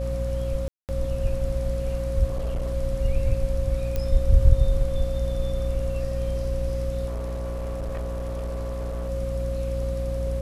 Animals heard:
Song Sparrow, unidentified bird